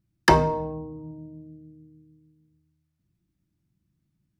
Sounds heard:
bowed string instrument, musical instrument, music